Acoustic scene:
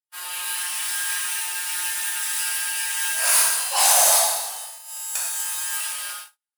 restroom